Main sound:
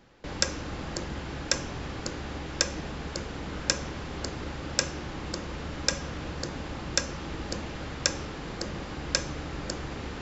valve